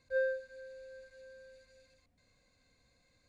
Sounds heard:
keyboard (musical), musical instrument, music